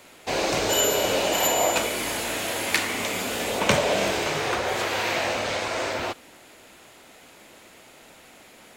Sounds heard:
bell ringing, vacuum cleaner